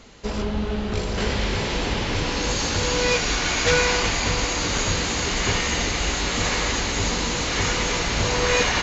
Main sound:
slide rail